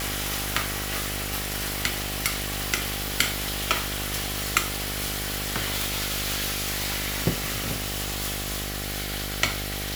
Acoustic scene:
kitchen